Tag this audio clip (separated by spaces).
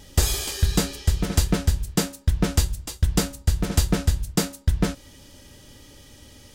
100 percussion beat loop metal jazz brake bpm drum rock real